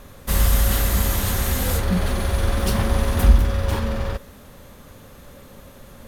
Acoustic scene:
bus